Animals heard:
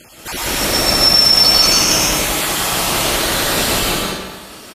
Black-throated Green Warbler, Ovenbird